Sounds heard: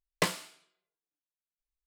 snare drum, drum, percussion, musical instrument, music